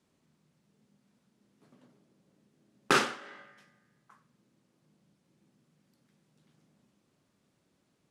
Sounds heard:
explosion